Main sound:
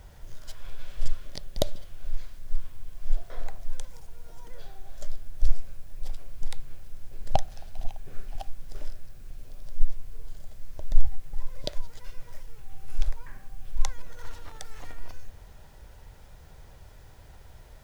mosquito